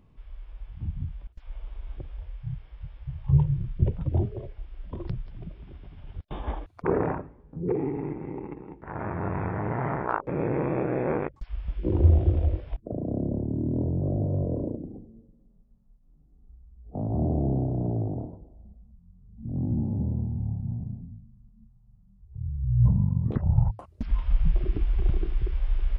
My Tummy's Intensive Moans & Hunger Rumbles
My stomach waited for 126 hours now. Now it is acting like a wild monstrous beast in a cave. Oooooooooooooooooooooooough! I don't feel like myself anymore! So hungry...! Ugggggh! Ooooooooooouuuuuugh! Ohhhhh!
starvation, grumbles, growling, sound, growls, roars, roaring, starving, borborygmi, moaning, rumbles, humans, rumbling, soundeffect, moans, females, grumble, sounds, recording, stomach, hungry, growl